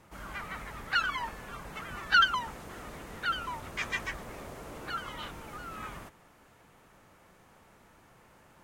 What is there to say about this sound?
KD4584QX
XY recording ( Aaton Cantar X, Neumann 191 ) of 2 types of Seagulls. The Larus argentatus & Larus fuscus graellsii.
this is the second, a bit more defined.
ameland, seagulls